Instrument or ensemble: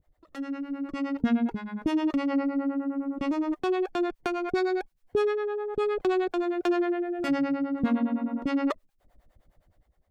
acoustic guitar